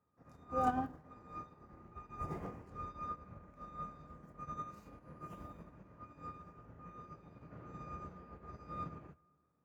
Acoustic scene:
residential area